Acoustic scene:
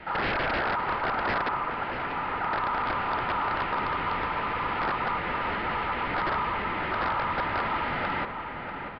street